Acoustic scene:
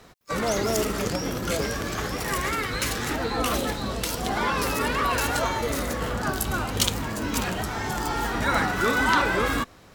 park